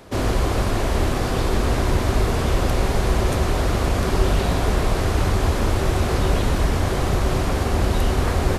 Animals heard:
Red-eyed Vireo